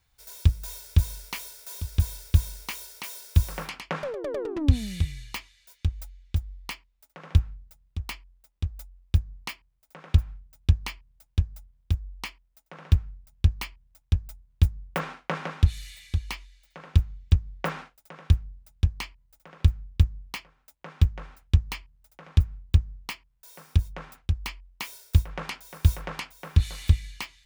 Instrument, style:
drum kit, rock